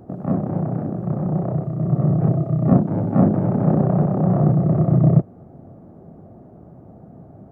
Growls animals digital feedback failures 01
Mutated growls with Pro Tools TDM 6.4 plug-ins
Growls, Textures, Sickly, Digital-error, Madness, Insanity, Sick, Failures, Fail